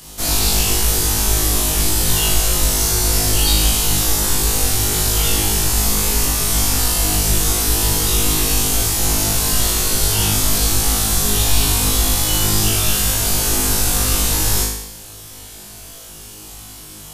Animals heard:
Red-eyed Vireo, Wood Thrush